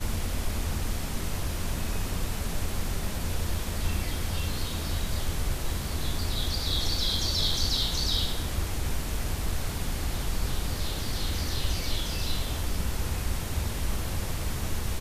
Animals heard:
Ovenbird, Swainson's Thrush